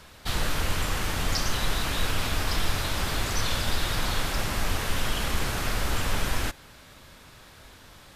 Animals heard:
Black-capped Chickadee, Ovenbird